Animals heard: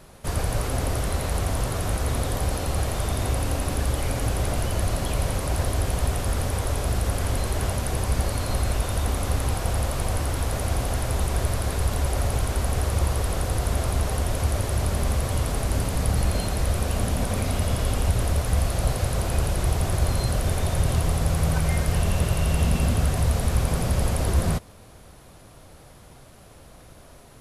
Red-winged Blackbird